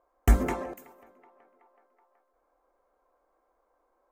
this is a new series these are made from sampling my acoustic guitar and processing everything in renoise multiple resampling and layerings